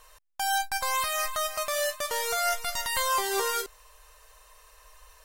Dance Pt. 4
beat, melody, progression, sequnce, synth, techno, trance